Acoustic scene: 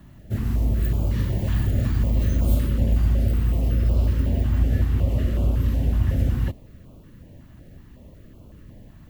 bus